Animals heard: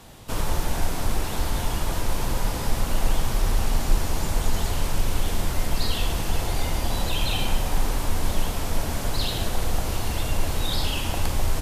Red-eyed Vireo